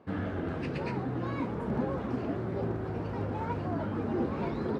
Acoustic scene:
residential area